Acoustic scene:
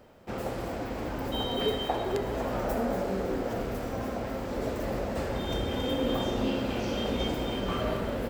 subway station